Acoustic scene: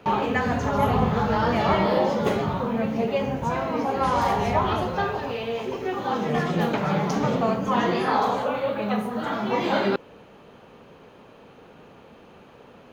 crowded indoor